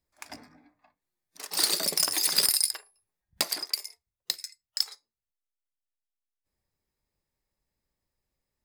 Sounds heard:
coin (dropping), domestic sounds and home sounds